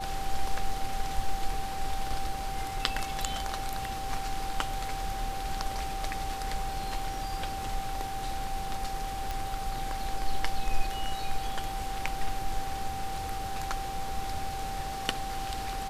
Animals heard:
Hermit Thrush, Ovenbird